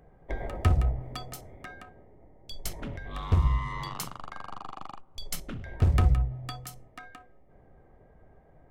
Produced for ambient music and world beats. Perfect for a foundation beat.